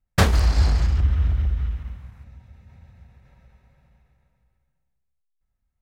This is a mix of deep boom sounds I mixed together. Probably like 30 or more sounds to get just what I wanted, even my own voice mixed in there somewhere. Figured others might find this useful.
Might as well say what I used this for. So in making a big huge video for my family, where I've filmed them doing certain things and not tell them why, to which I'll present the video when we all get together for Christmas eve, 2019. Theres also a part where I hosted a picnic, filmed everyone, and then asked them to karate chop or kick towards the camera. The next day I went with a crew and filmed ninjas around the park. Edited together with the family attacking the ninjas then the ninjas falling back and exploding with a particle effect on After Effects. This is the main sound heard when that happens. I made a few others using this base sound.
While I'm bad myself at leaving comments, comments are always welcome to hear what someone used the sound for. Thanks.